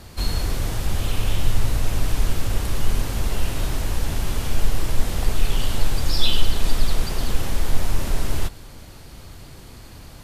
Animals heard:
Blue-headed Vireo, Eastern Wood pewee, Ovenbird